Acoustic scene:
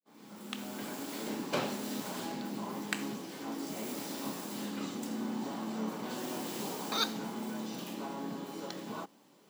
cafe